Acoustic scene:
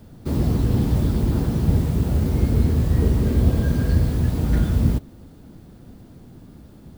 residential area